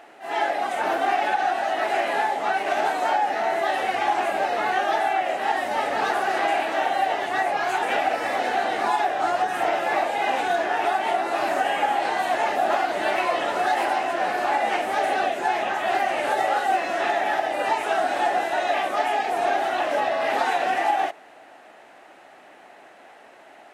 MVI 5950 PH Sabong
Recording of sabongan (place wher rooster fights take place in Philippines).
Here, you can hear men shouting to bet on their favourite rooster just before the fight will start.
Please note that this audio file is extracted from a video kindly recorded in February 2018 by Dominique LUCE, who is a photographer.
Fade in/out applied in Audacity.
men, field-recording, betting, bets, rooster-fight, ambience, sabong, voices, shouting, sabongan, Philippines